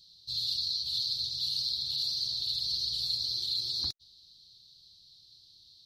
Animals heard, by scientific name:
Cyclochila australasiae